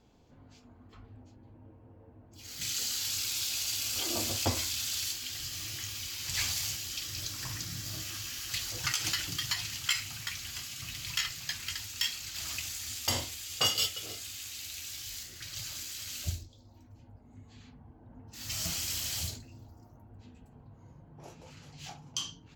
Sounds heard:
cutlery dishes, light switch, running water